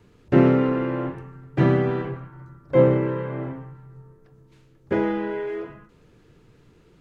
piano charge 8
Playing hard on the lower registers of an upright piano. Mics were about two feet away. Variations.
piano, play-hard, low-register, doom